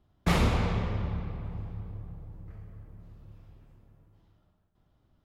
Door Slam 1
There's a staircase where my college radio station is and this door slam gets me every time - metallic slam with big, booming reverb. I posted another version that includes an additional door clicking sound at the beginning, it's called "door slam 2".
closing, reverb, slam, close, door, slamming